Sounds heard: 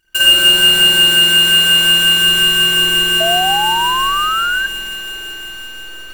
musical instrument, music